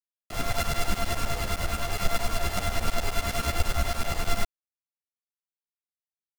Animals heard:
Red-eyed Vireo